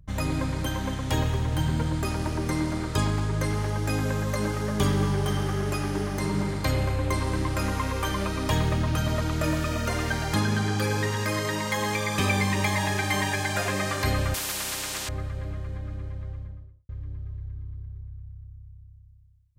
Piano Intro & Buildup (Remix)
I made it sound more happy/beautiful.
Tell me what you think!
beautiful, build-up, buildup, custom, electronic, happy, intro, melodic, mystical, piano, plucked, remix, sound